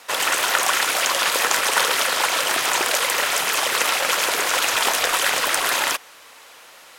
Stream in a dirt road
Another small stream at night in the interior of Minas Gerais, Brazil.
ambient, bird, birds, brazil, cachoeiras, countryside, field-recording, forest, minas-gerais, morning, nature, rain, rio-acima, river, waterfall